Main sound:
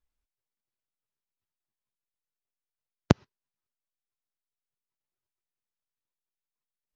cough